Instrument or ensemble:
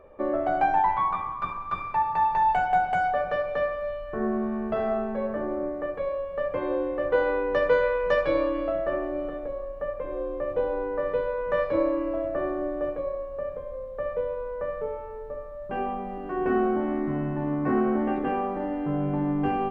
solo piano